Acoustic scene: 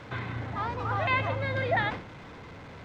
residential area